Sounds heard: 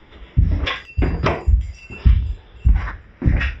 footsteps, keychain